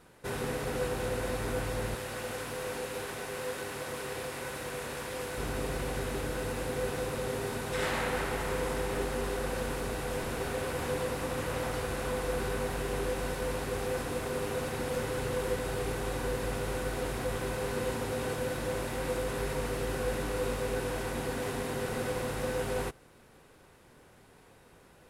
ambiant hangar sound
hangar early morning sounds would make a good space sound
air, ambiant, con, ecohes, hanger, sound